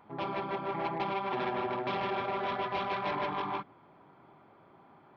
Rotary for rotate
Rotary style of effect with a simple laid back style of lick. Probably good to divide up and for a background piece. Different segments throughout the piece with some changes to the overall vine.
back, chill, delay, effects, electric, guitar, laid, moody, reverb, rotary, rotate, spooky, vibes